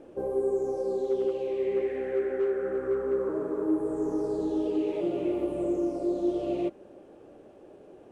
Pad sequence with low distortion